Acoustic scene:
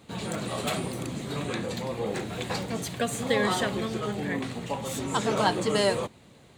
crowded indoor